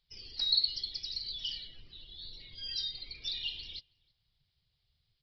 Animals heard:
Hawaii Amakihi, Iiwi, Warbling White-eye